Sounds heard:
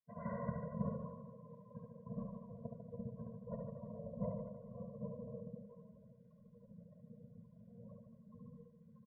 thunder, rain, water, thunderstorm